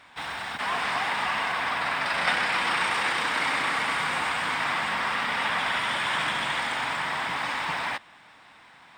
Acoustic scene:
street